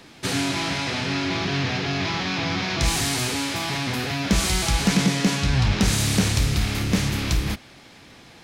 Heavy Metal Riffs - Monolith
bass-guitar, distorted-guitar, distortion, drum-kit, drums, groove, guitar, guitar-riff, hard-rock, heavy-guitar, instrumental, intro, metal-riff, music, power-chords, rhythm, riff, riffs, rock, rock-guitar, soundtrack, thrash-metal, trailer